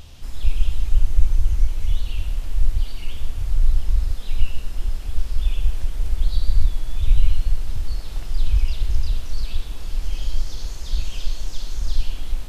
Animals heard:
Eastern Wood pewee, Ovenbird, Red-eyed Vireo